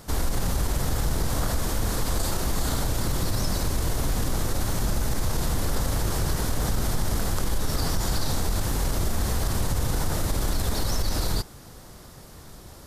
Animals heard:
Magnolia Warbler, Northern Parula